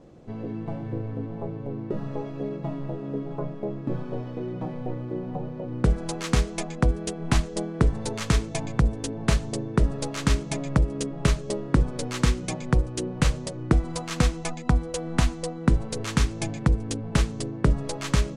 SYNTH LOOP
electro, loop, techno